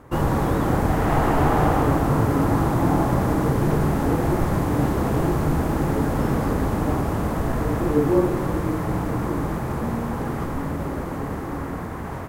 distant concert, traffic, city hum in city center Vilnius Lithuania
Taken from a window, this is a soundscape in Vilnius old town, Lithuania. You can hear a concert happening far away, cars, and general city hum / noise.
far, general-noise, distant-concert, from-far, cityscape, vilnius, background, noise, distant-traffic, ambiance, field-recording, concert, street, city, ambient, live-music, atmosphere, city-hum, distant-live-music, soundscape, background-sound, music, traffic, town-center, ambience, city-noise